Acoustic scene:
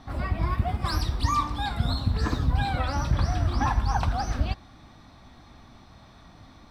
park